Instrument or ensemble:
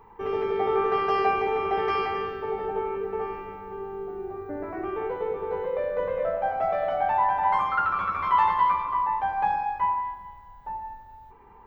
solo piano